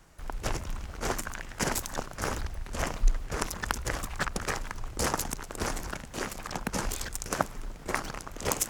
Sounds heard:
walk and footsteps